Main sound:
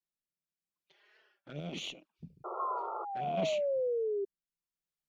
sneeze